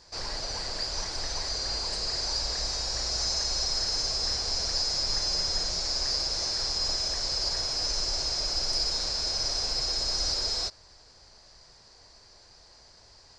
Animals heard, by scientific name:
Adenomera marmorata, Leptodactylus notoaktites